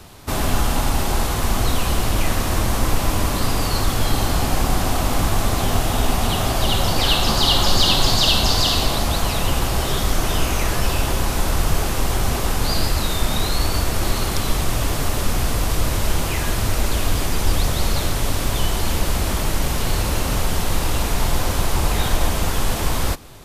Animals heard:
Blue-headed Vireo, Brown Creeper, Chestnut-sided Warbler, Eastern Wood pewee, Ovenbird, Scarlet Tanager, Veery